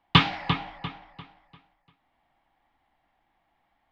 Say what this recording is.
delayed band drum